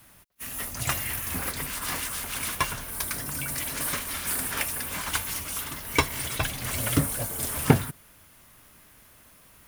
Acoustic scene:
kitchen